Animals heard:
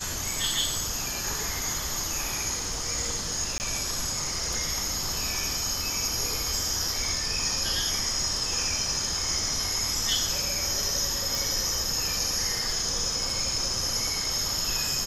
Amazonian Motmot, Gray-fronted Dove, Hauxwell's Thrush